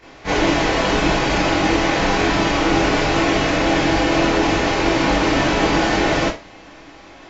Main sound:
fan